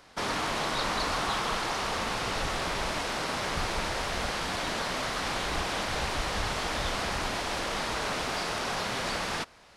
03.River-Brogaig
Recording of river Brogaig from a bridge on the A855 near the Staffin Post Office. It's a recording of the river with some occasional bird chirping, cars passing and a tractor.
water, roadside, river, road